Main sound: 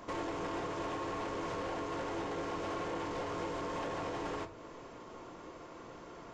pump